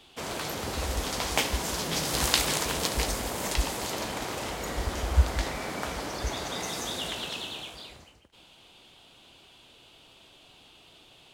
Cyclist in forest
This cyclist happened to ride through during an athmosphere-recording...
field-recording, forest, birds, wind, Cyclist, nature